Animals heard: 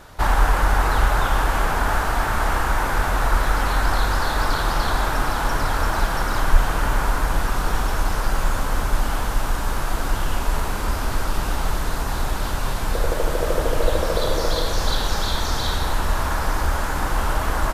Ovenbird, Pileated Woodpecker